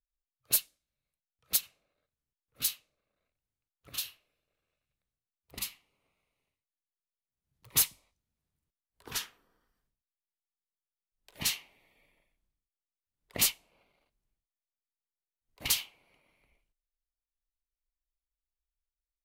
Household - Cloth Iron Spray
Recorded the steam spray thing on an iron close up
Spray, Steam